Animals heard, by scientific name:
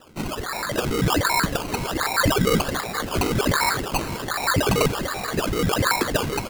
Leptodactylus podicipinus